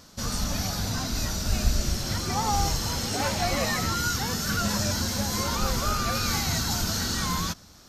Funfair Atmosphere 1 - Heaton Park
Funfair Atmosphere - Heaton Park, Manchester. April 2011
atmosphere, heaton, crowd, funfair, park, people